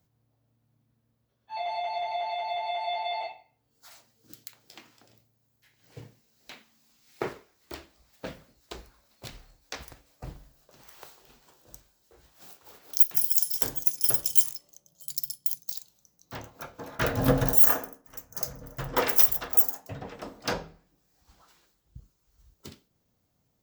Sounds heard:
bell ringing, door open close, footsteps, keychain